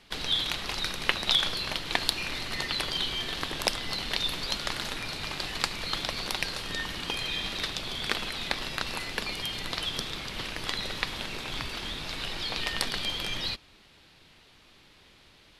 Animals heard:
Iiwi